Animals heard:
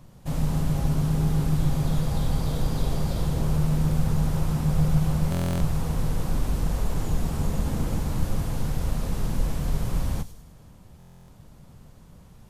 Bay-breasted Warbler, Ovenbird